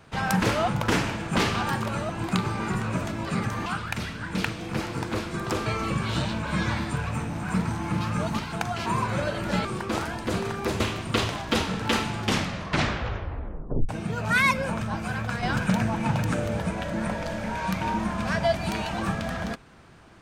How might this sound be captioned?
Praça do Jardim Grande
Longitude: - 38.96527112
Latitude: - 12.60248032
Elevação: 8 m
Local: Jardim Grande
Bairro: Centro
Data: 10\06\16
Hora: 10:10
Descrição: Crianças dançando no jardim musica indiana
Gravador: Sony D50
Tags (palavras-chave): Cachoeira Jardim Grande Crianças dançando
Duração: 02:00
Autor: Gilmário e Wesley